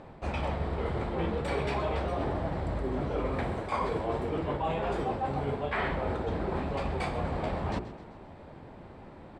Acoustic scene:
restaurant